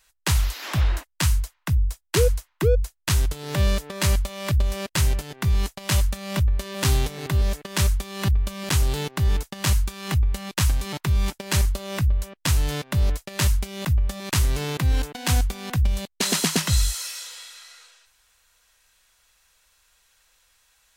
Intro theme for Jace Atkins.
Intro, funny, heroic, silly, superhero, theme